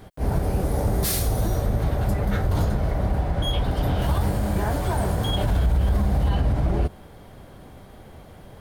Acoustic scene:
bus